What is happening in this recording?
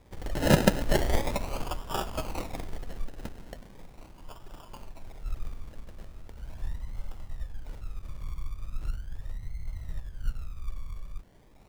Wooden bridge
This was recorded with an H6 Zoom recorder at Zita park as I walk across a bridge connecting two jungle gyms with the shaking of planks and rattling of the chains.